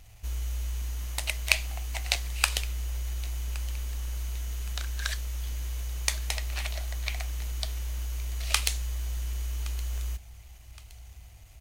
Colt 45 Handling
A Colt .45, converted to .22 with a specially made slide. I used a small desktop mic (not sure of the brand name, but it was pretty cheap), recording directly into my computer. Recorded in a small room. Cocking, dry-firing, magazine removal/insertion, etc. included on the recording.
gun, handgun, firearm